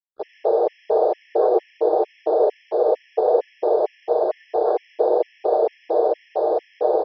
Windy, creaky old house ambience
I mixed together the following two files to make this:
creak, house, old-house, windy